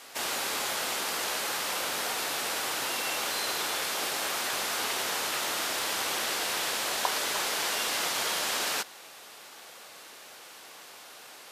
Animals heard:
Hermit Thrush